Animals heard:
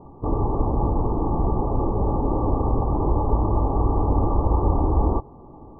Great Crested Flycatcher